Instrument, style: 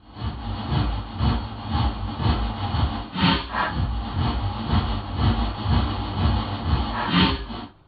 drum kit, jazz